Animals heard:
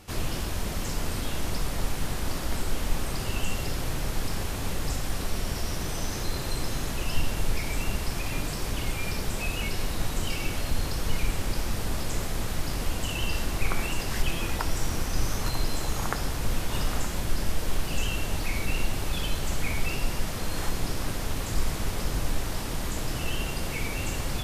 American Robin, Black-throated Green Warbler